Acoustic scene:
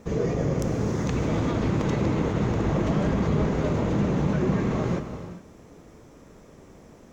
subway